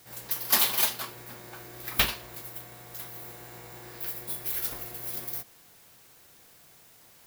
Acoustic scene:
kitchen